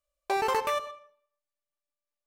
Upgrade SFX
A sound effect used when a player in a video game picks up a particular ability in a video game.
SFX, Video-Game, Pick-Up, Coin, 8-Bit